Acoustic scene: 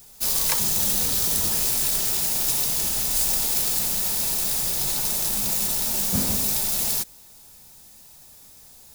restaurant